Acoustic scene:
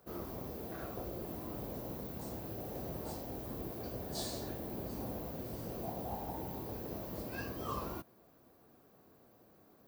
residential area